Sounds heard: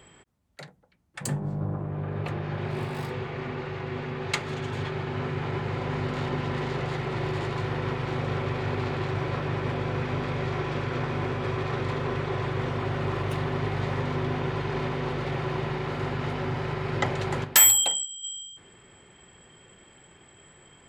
microwave